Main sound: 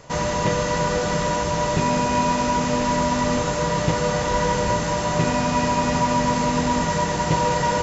slide rail